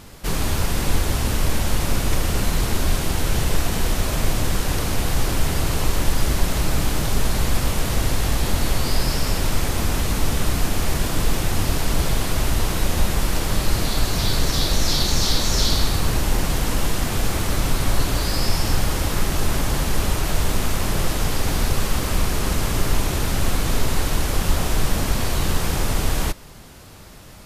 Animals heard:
Black-throated Blue Warbler, Ovenbird